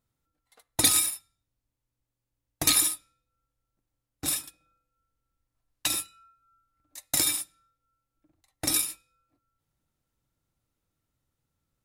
FX DISHES DROP IN SINK
Dropping a few dishes into the sink, multiple times. Strong sound of the utensils hitting the plates and some resonance. Recorded with a Tascam Dr-40.